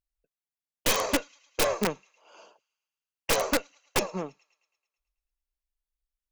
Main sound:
cough